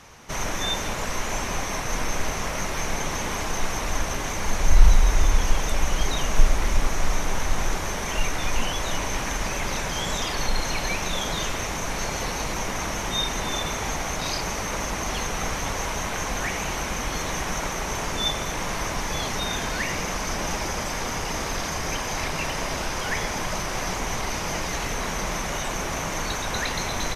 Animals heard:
African Bare-eyed Thrush